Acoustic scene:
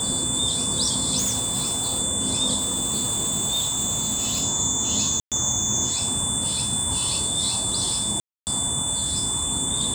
park